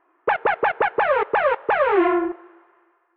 Dub Step/ Trap Siren loop
This is a dub step "Skrillex" type loop.
Dub, em, high, HipHop, instruments, kill, loop, loud, native, new, no, peaking, pitched, siren, Skrillex, song, sound, step, track, Trap, type